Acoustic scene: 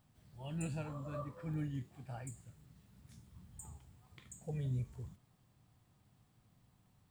park